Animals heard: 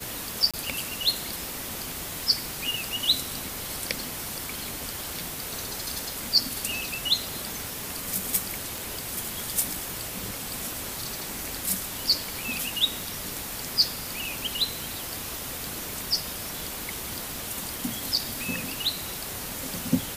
Red-backed Scrub-Robin